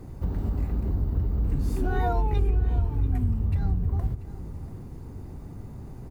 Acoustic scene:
car